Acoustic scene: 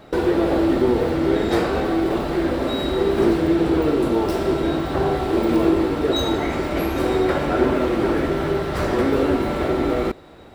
subway station